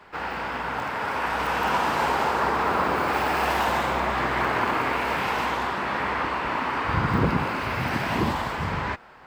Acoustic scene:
street